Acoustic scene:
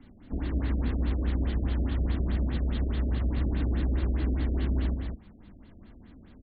street